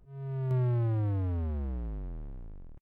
Turning down power
Just a sound I created that sounds like shutting down a facility.
created-artificially, cutting-off-power, shutting-down